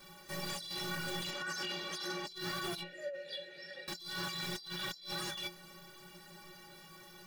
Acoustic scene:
park